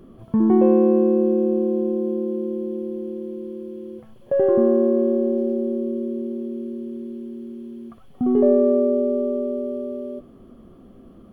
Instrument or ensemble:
electric guitar